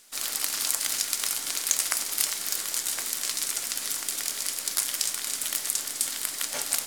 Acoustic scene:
kitchen